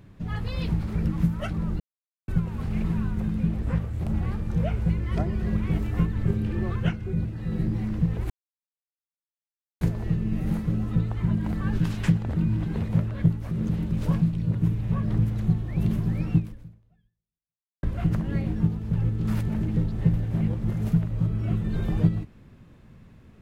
viking musicians
Went to a viking gathering in Bork, in southwest jutland. About four musicians walked around the market, while playing this very nice music. I stood about 10 m. away, in the back, so there's a little noise and chatter from bypassers and a little crowd just standing there listening.
Recorded with a Sony HI-MD walkman MZ-NH1 minidisc recorder and two WM-61A Panasonic microphones Edited in Audacity
bark, barking, crowd, dog, dogs, fieldrecording, midieval, music, musicians, outdoor, people, talk, viking, vikings